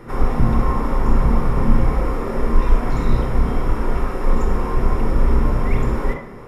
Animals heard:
Northern Cardinal